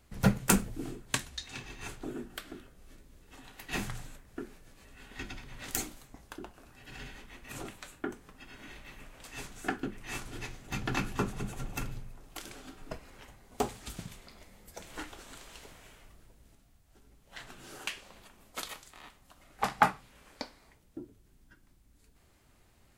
Wood Carving Off Mic
A stereo field recording of woodcarving, where the carver chops out a piece of Ash (Fraxinus excelsior) with a gouge and mallet to begin with and then finishes by hand.Captured in a stone walled, slate roof workshop with the mic(s) about 3m from work.The metallic sound heard during chopping is the vise handle rattling. Recording chain- Rode NT4>Fel Battery Preamp>Zoom H2 line in.
bench, carving, gouge, mallet, stereo, tapping, tools, wood, woodcarving, workbench, workshop, xy